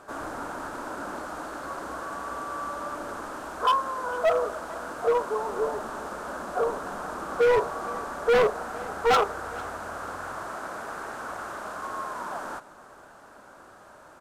Distant Foxhunt
A stereo field-recording of a foxhunt conducted on foot in the distant hills on a windy day.The hound that you hear was separated from the pack. Rode NT-4 > FEL battery pre-amp > Zoom H2 line in.
barking, dog, dogs, field-recording, fox, foxhunt, hound, hounds, hunt, hunting, pack, xy